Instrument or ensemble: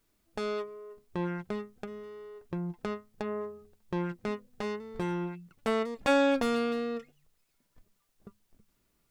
acoustic guitar